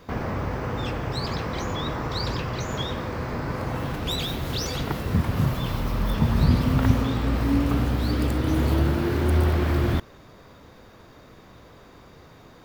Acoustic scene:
residential area